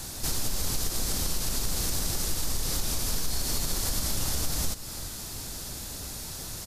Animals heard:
Black-throated Green Warbler